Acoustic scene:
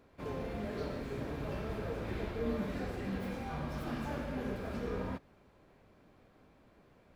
cafe